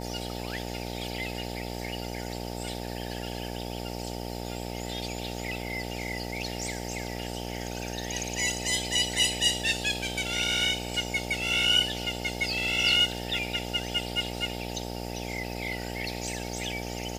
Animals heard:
African Bare-eyed Thrush, Hamerkop